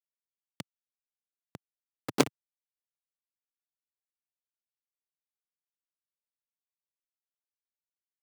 Opening a padlock on a gun box.